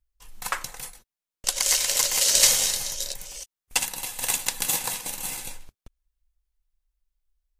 Dumping paper clips out on a desk
Five different takes! Hopefully one of them works for you!
office-supplies, desk, paperclips, paper-clips